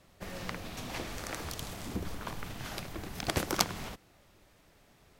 This sound was recorded inside the upf poblenou library, near to the shelf whichs holds newspapers. The recording reflects the sound that a library employee makes when it is time to throw away the old newspapers and replace them by new ones. It was recorded with an Edirol R-09 HR portable recorder.